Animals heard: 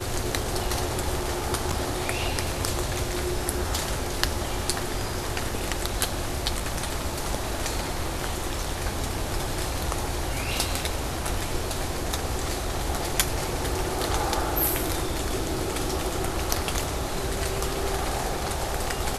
Great Crested Flycatcher